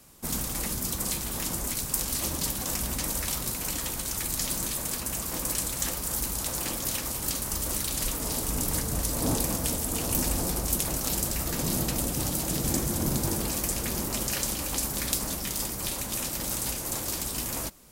DR05 Thunderstorm
Big lightning happening in my hometown the evening of May 24th 2020. Went outside with a TASCAM DR-05 handheld recorded to try and get some thunderclaps, but unfortunately the rain and lightning were more prevalent than the thunder. Here and there I comment to myself about a particularly big flash, hoping it results in a big boom, but there aren't as many booms as I was hoping to capture in the time I had the recorder switched on.
lightning, rain, thunderstorm